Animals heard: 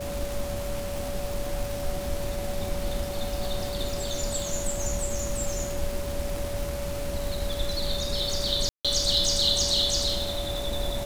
Black-and-white Warbler, Ovenbird, Winter Wren